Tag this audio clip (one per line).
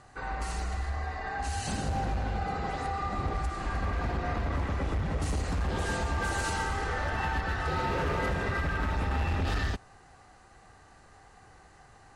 atmosphere
effect
end
experimental
noise
processed